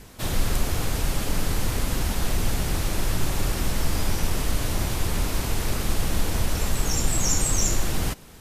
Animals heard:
Black-and-white Warbler, Black-throated Green Warbler, Ovenbird